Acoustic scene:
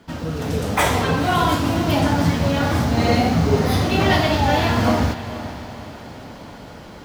cafe